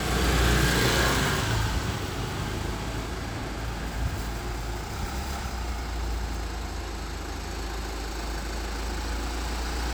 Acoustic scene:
residential area